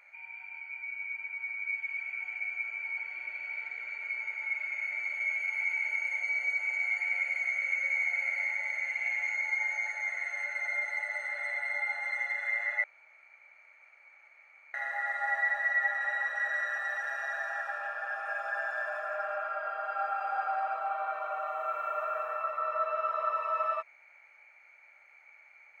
flutes sample 1
flute scale from each side
scales, drone, ascending, background, flute, descending, atmosphere, ambient